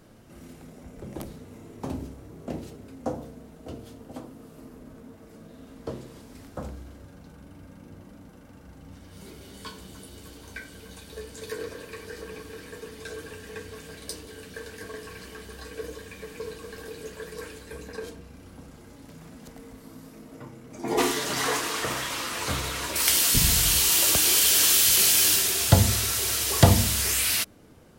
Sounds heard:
footsteps, light switch, running water, toilet flushing, wardrobe drawer open close